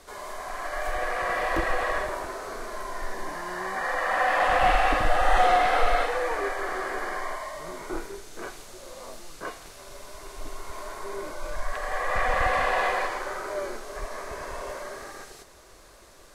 Howler monkeys recorded in the jungle in Polenque, Chiapas, Mexico. Sorry but I haven't processed these files at all. Some of these are with the mics in a 90degree X-Y config and some in a 120degree X-Y config.